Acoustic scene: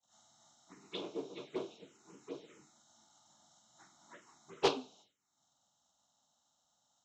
kitchen